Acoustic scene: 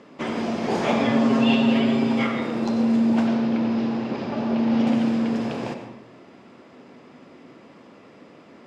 subway station